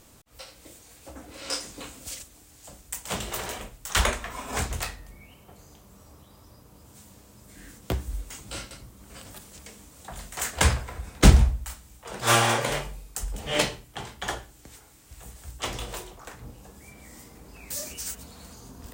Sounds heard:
window open close